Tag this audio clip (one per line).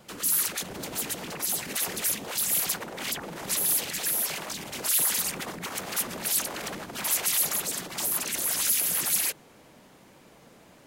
ambient
drone
reaktor
soundscape
wind